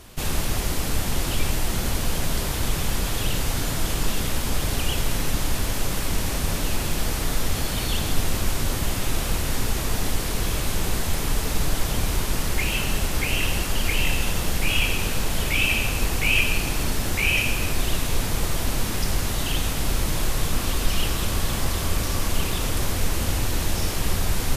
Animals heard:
Great Crested Flycatcher, Red-eyed Vireo, Unknown Mammal